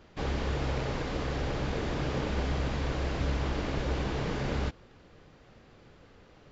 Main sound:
fan